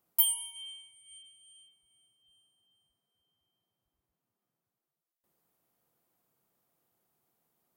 Wrench hit A#4
Recorded with DPA 4021.
A chrome wrench/spanner tuned to a A#4.